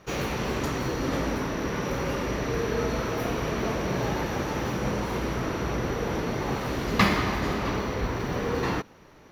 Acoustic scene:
subway station